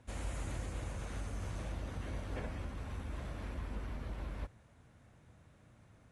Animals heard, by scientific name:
Neotibicen linnei